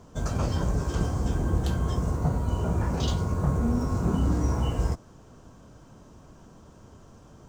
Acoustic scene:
subway